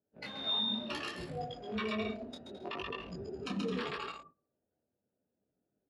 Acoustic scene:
restaurant